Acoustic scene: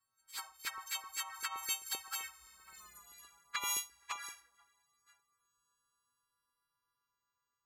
kitchen